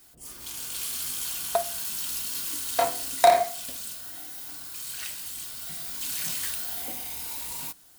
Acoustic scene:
restroom